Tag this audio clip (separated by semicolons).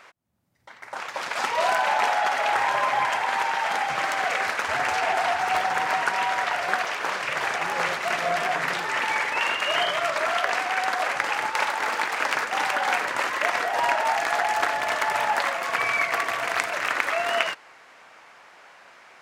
applause; audience; cheering